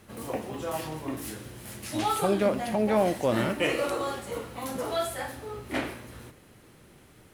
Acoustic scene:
crowded indoor